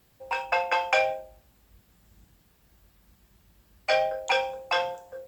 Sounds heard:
phone ringing